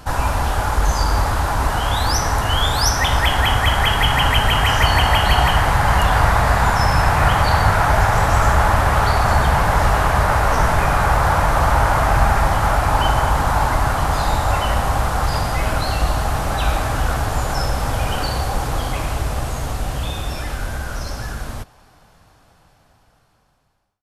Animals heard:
American Crow, Gray Catbird, Northern Cardinal